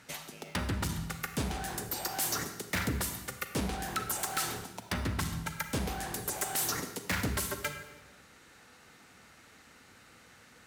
Break it Loop 110 bpm
Electro beat with robot voice sample. 8 Bars. Loop away!
Chill, Electro, Loop, Minimal, Sample, Techno, Trance